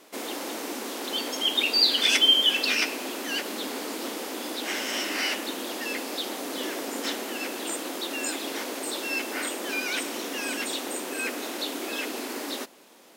birds quiet morning
This is a mostly quiet atmosphere. Close-up Greenfinch, Garden Warbler and European Magpie calls with other birds in background. Recorded with a Zoom H2.